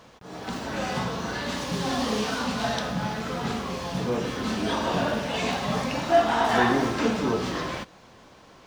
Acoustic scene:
cafe